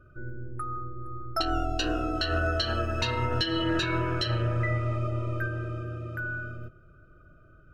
Dark Loop #2
Dark/mystery loop made in FL Studio.
mystery, film, dramatic, terror, television, imaginair, haunted, sinister, game, arp, series